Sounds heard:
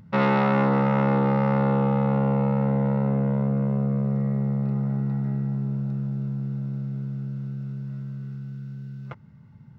guitar, plucked string instrument, musical instrument, music